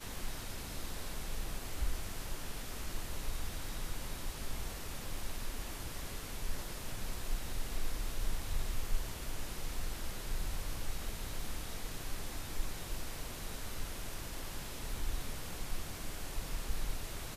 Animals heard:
Mountain Chickadee